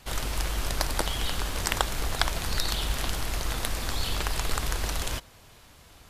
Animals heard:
Red-eyed Vireo